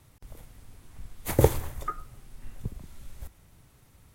Guinea pig is running inside his cage